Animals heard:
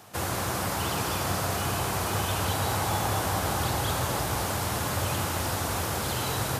Red-breasted Nuthatch, Red-eyed Vireo